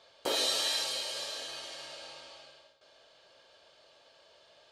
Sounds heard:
crash cymbal, cymbal, percussion, musical instrument, music